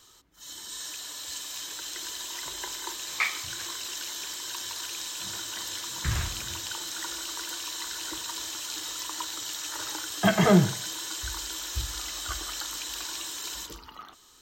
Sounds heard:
door open close, footsteps, running water